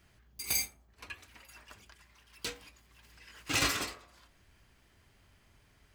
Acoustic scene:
kitchen